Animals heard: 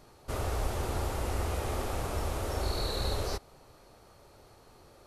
Song Sparrow